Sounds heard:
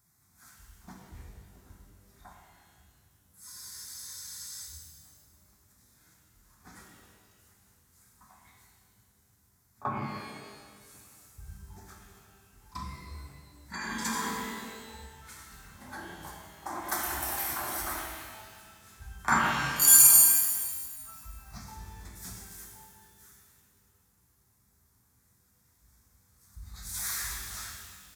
cutlery dishes, footsteps, phone ringing, running water